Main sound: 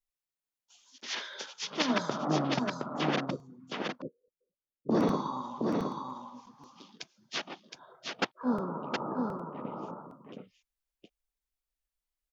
sigh